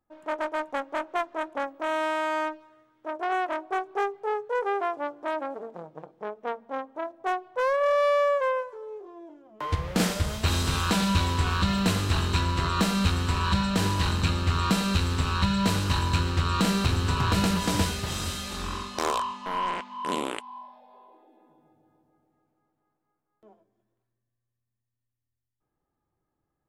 Fanfare for the Slightly Uncommon Man (draft #1)
Fanfare for the Slightly Uncommon Man
Arranged and composed by His Majesty's Faithful Squire Rabitron.
with a little twist by King Wrong.
Contains sample taken from "Fanfare Jazz" by neonaeon.
Thank you
fanfare, sample, theme, fruity, loops, song